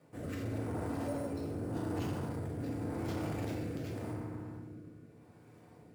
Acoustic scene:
residential area